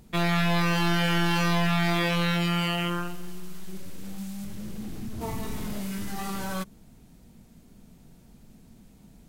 dare-26 psd file1
Large set of PSD files copied to one folder and glued together using command "copy /b *.psd output.raw".
Strongly dehissed, normalized.
dare-26, raw, noise, pcm, glitch, harsh, psd